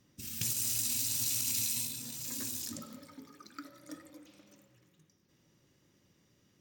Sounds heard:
running water